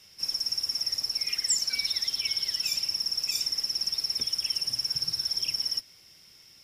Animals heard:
White-rumped Shrike